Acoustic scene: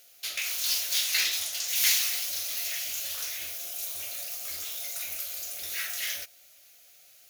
restroom